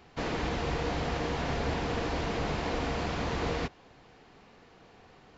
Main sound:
fan